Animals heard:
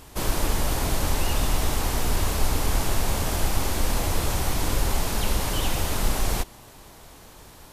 Blue-headed Vireo